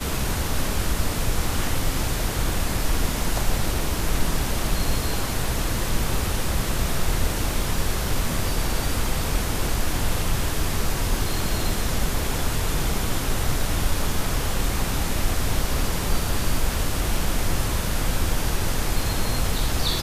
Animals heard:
Black-throated Green Warbler, Ovenbird